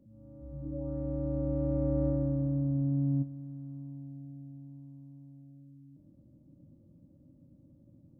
tubular system E1
This sample is part of the "K5005 multisample 11 tubular system" sample
pack. It is a multisample to import into your favorite sampler. It is a
tubular bell sound with quite some varying pitches. In the sample pack
there are 16 samples evenly spread across 5 octaves (C1 till C6). The
note in the sample name (C, E or G#) does not indicate the pitch of the
sound. The sound was created with the K5005 ensemble from the user
library of Reaktor. After that normalizing and fades were applied within Cubase SX.
bell, experimental, multisample, reaktor, tubular